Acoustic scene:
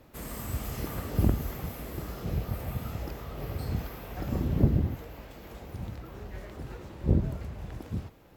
subway station